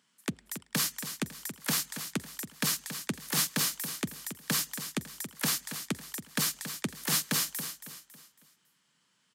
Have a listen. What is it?
Electro beat
simple kick and snare loop with some hats and FX.